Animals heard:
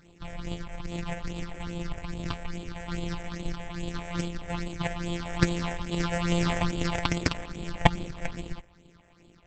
Apapane